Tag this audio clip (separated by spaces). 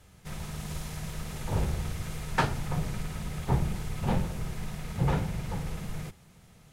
voice wind field field-recording loading load noise truck clicks birds kolding denmark buzz engine forklift trator